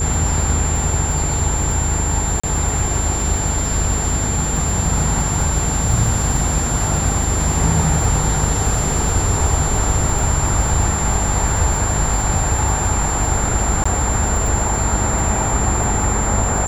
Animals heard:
unidentified bird